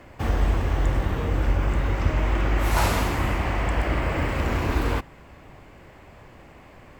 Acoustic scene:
street